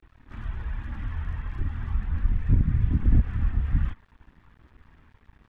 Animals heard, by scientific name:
Tettigonia cantans